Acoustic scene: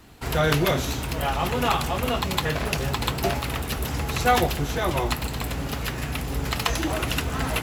crowded indoor